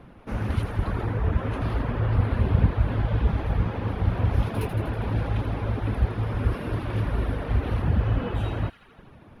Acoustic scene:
residential area